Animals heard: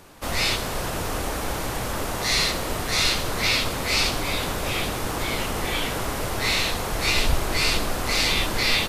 Steller's Jay